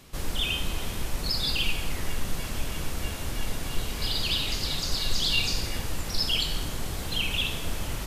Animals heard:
Blackburnian Warbler, Ovenbird, Red-breasted Nuthatch, Red-eyed Vireo